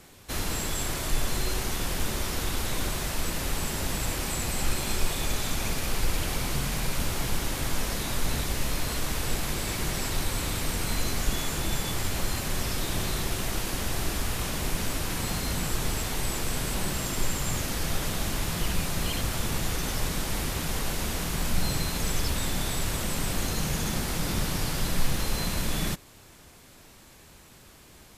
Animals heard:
Golden-crowned Kinglet, Mountain Chickadee, Western Tanager